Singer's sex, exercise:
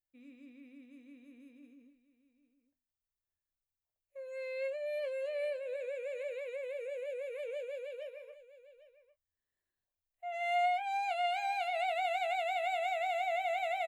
female, long tones